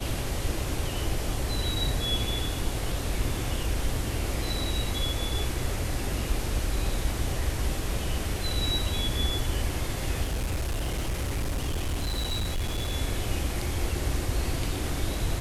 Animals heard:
Black-capped Chickadee